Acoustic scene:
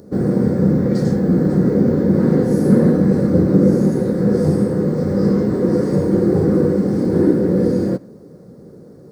subway